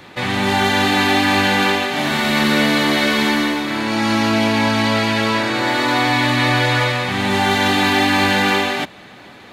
Strings 8 bar 140bpm *1
Rather imposing string loop for your consumption